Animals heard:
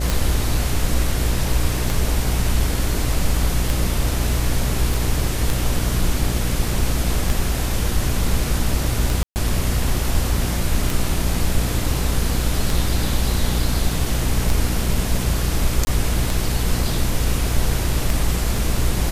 Ovenbird